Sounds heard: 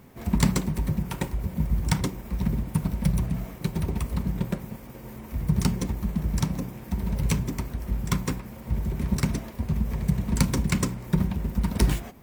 keyboard typing